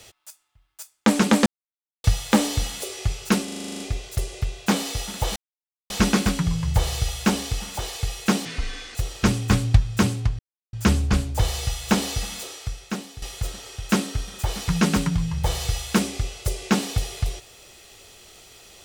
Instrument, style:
drum kit, rock